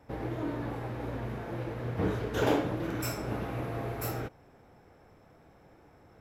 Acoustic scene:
cafe